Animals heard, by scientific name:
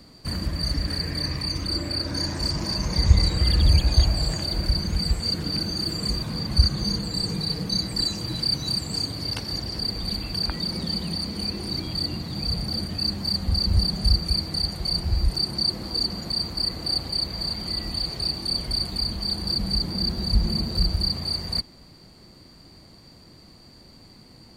Gryllus campestris